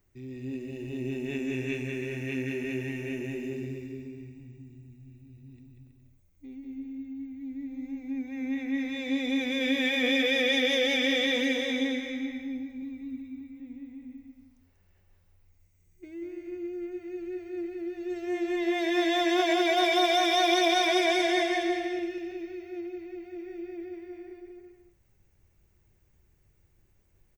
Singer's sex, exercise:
male, long tones